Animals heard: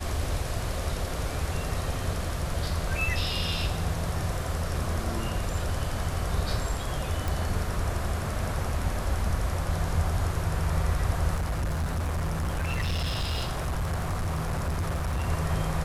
Red-winged Blackbird